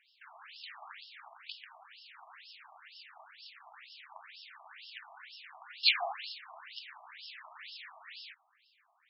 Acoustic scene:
residential area